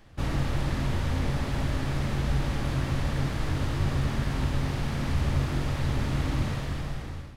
Air Extractor Fan, Public Toilets, A
Raw audio of a loud toilet extractor fan found in a toilet on the University of Surrey campus. The recorder was held about 2 meters away from the fan.
An example of how you might credit is by putting this in the description/credits:
The sound was recorded using a "H1 Zoom recorder" on 28th September 2017.
conditioner, extractor, fan, air, vent, toilet, ventilator